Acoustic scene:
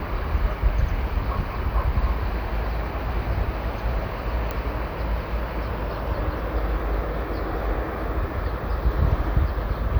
park